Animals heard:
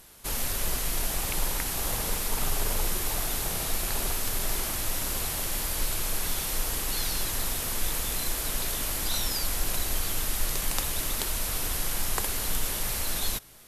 Eurasian Skylark, Hawaii Amakihi